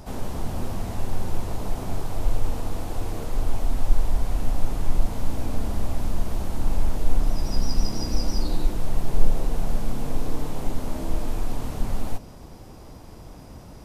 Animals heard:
Yellow-rumped Warbler